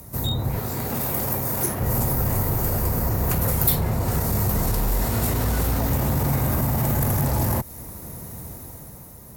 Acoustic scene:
bus